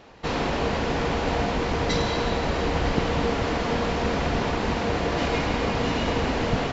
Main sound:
fan